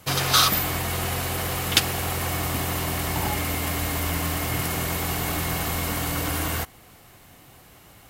20141119 car H2nextXY
Starting car
Recording Device: Zoom H2next with xy-capsule
Location: Universität zu Köln, Humanwissenschaftliche Fakultät, Herbert-Lewin-Str.
Lat: 50.933056
Lon: 6.921389
Recorded by: Rebecca Richter and edited by: Alexej Hutter
This recording was created during the seminar "Gestaltung auditiver Medien" (WS14/15) Intermedia, Bachelor of Arts, University of Cologne.
field-recording, cologne